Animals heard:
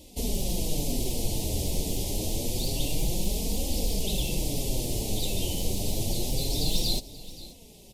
Ovenbird, Red-eyed Vireo